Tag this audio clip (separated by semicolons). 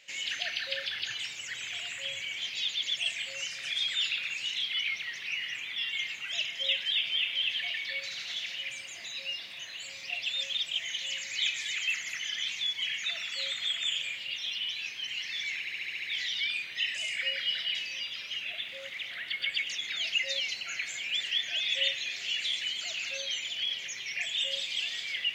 ambiance; field-recording; nature; spring